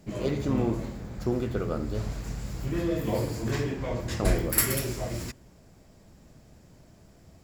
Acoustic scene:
restaurant